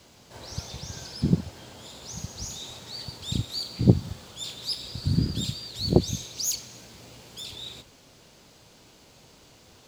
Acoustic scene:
park